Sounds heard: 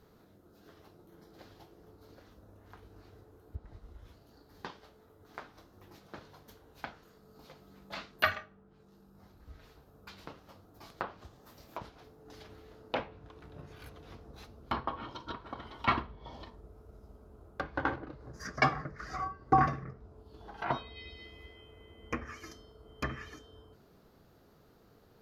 cutlery dishes, footsteps, keychain